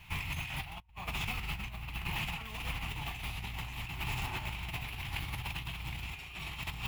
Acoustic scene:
crowded indoor